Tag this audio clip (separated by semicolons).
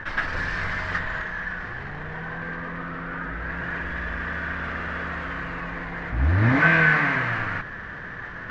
car; drive; engine; motor; starting